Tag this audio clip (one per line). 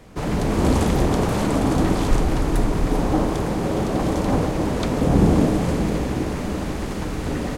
inside
rain
storm